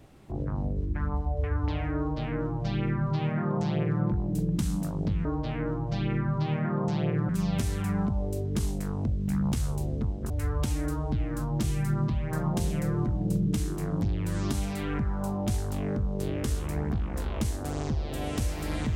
Synthwave / Techno Song Created with a Novation Circuit
February 2019